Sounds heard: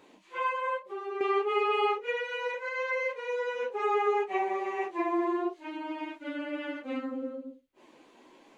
wind instrument and woodwind instrument, musical instrument, music